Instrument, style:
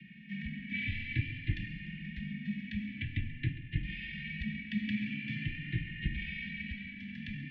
drum kit, jazz